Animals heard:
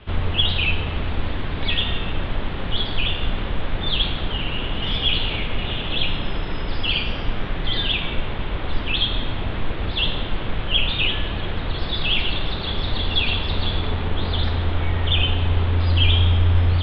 Black-throated Green Warbler, Ovenbird, Red-eyed Vireo, Scarlet Tanager, Wood Thrush